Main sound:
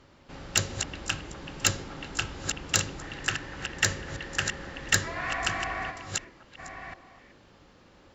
valve